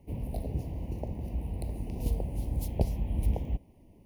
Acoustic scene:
residential area